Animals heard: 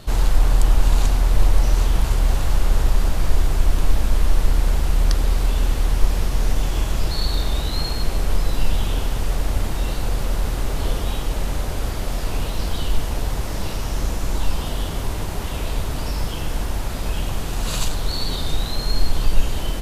Eastern Wood pewee, Northern Parula, Red-eyed Vireo